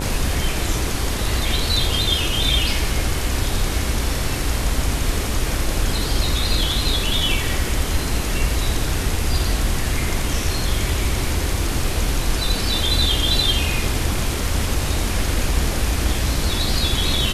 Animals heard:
Veery, unidentified bird